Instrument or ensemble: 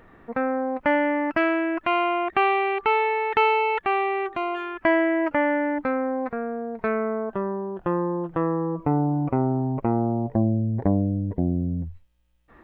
electric guitar